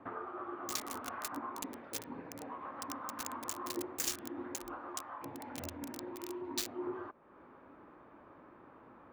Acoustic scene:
restroom